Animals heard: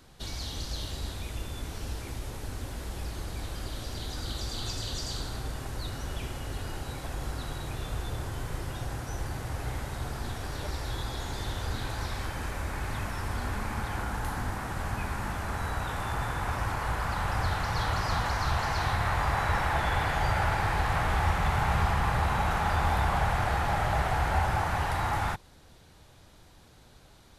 Black-capped Chickadee, Gray Catbird, Ovenbird